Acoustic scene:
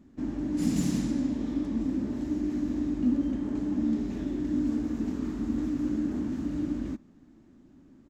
subway station